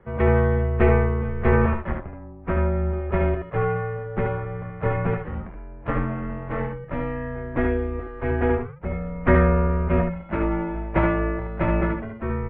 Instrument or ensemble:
acoustic guitar